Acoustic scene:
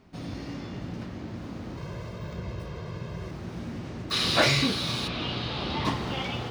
subway